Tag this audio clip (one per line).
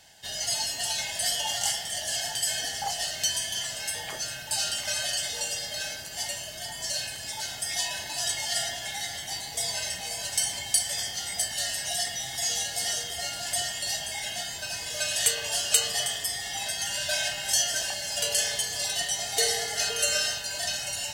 Cattle
Domestic-Animals
Eurooppa
Europe
Field-Rrecording
Finnish-Broadcasting-Company
Karja
Karjankellot
Soundfx
Tehosteet
Yle
Yleisradio